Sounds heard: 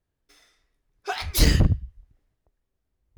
sneeze, respiratory sounds